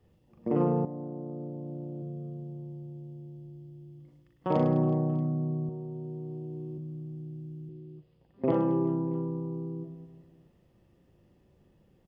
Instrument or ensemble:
electric guitar